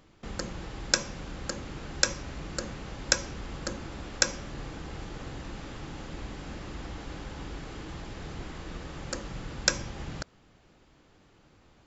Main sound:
valve